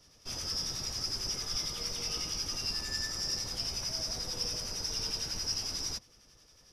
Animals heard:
Bluish-fronted Jacamar, Striped Cuckoo, Undulated Tinamou, White-winged Becard, unidentified bird